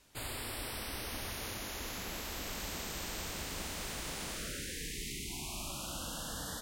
I took a random image I made of a triple spiral and ran it through the VirtualANS. This could be used for some crazy ambient sounds in a game.